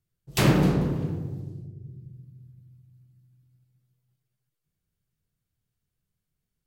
Closing metal door.
close-door, close-metal-door, closing-door, metal-door